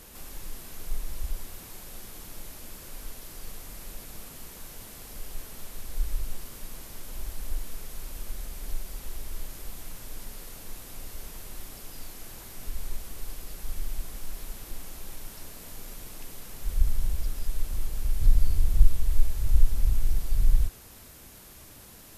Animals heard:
Rock Wren